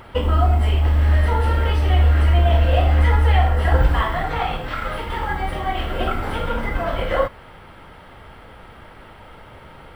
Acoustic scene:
elevator